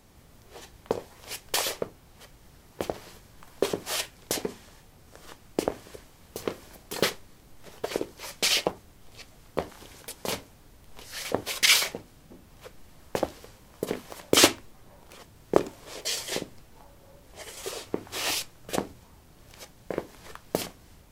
lino 13b sportshoes shuffle threshold
Shuffling on linoleum: sport shoes. Recorded with a ZOOM H2 in a basement of a house, normalized with Audacity.
footstep, footsteps, step, steps, walk, walking